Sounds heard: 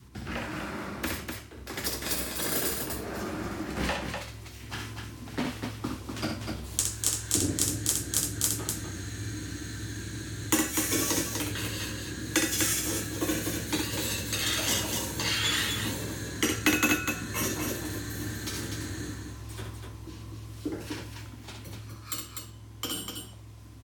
cutlery dishes, footsteps, wardrobe drawer open close